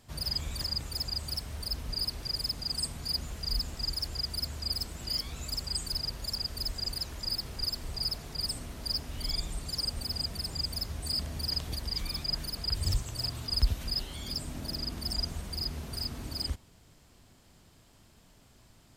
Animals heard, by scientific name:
Gryllus pennsylvanicus